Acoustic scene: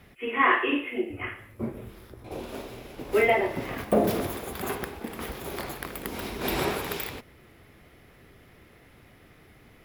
elevator